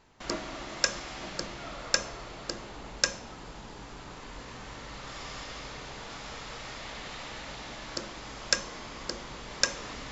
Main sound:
valve